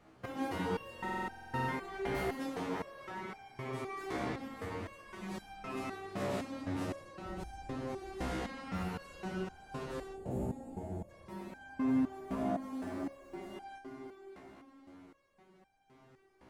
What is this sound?
Tuning at Couch
Tuning from two bands rehearsing at the Couch building, which hosts the School of Music at Georgia Tech, Atlanta, GA, USA. Recorded from the corridor of the second floor while two bands in two different rooms are rehearsing with their doors open. Recorded on November 3, 2016, with a Zoom H1 Handy Recorder.
dissonance, field-recording